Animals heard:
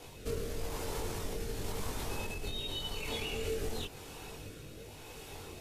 Hermit Thrush, Scarlet Tanager